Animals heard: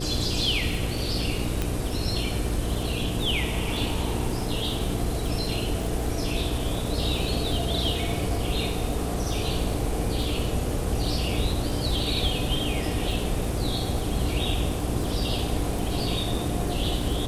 Ovenbird, Red-eyed Vireo, Veery